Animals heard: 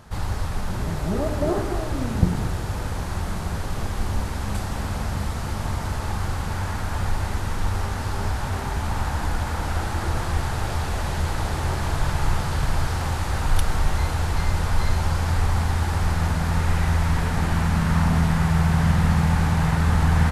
Blue Jay